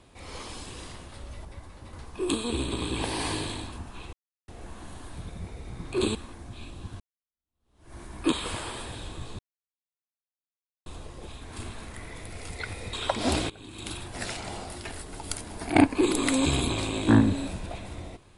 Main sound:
snoring